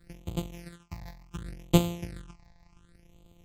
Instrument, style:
drum kit, latin